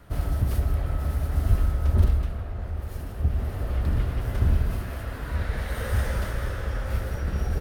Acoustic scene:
bus